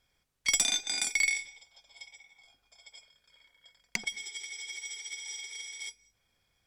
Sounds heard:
coin (dropping), domestic sounds and home sounds